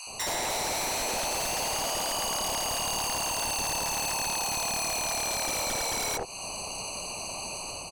Lots of echo - lots of weird sounds. This is what space sounds like in the 1950s. More or less.
SoundForge8 - FM synth and assorted effects.